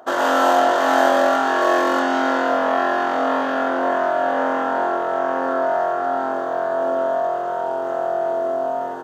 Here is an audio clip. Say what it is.
Electric guitar being routed from the output of a bass amp into a Danelectro "Honeytone" miniamp with maximum volume and distortion on both.